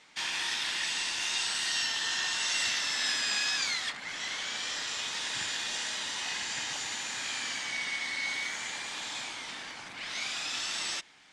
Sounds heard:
sawing, tools